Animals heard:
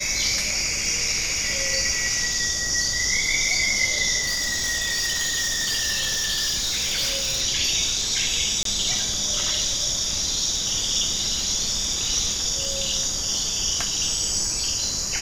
Gray-fronted Dove, Plumbeous Antbird, Rufous-fronted Antthrush, Thrush-like Wren